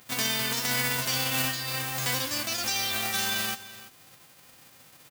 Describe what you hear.
Guitar Loop performance (95Bpm)
this is my home-performation guitar loop, where I playd on my old guitar Musima Record 17
Bpm - 95
kay - Cmaj.